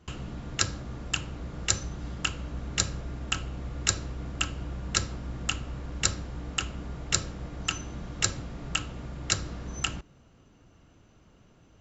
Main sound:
valve